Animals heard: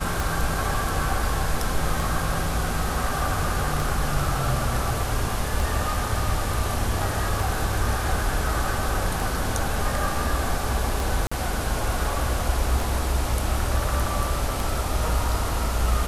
Canada Goose